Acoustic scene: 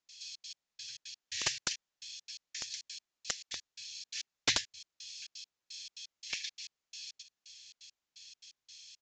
kitchen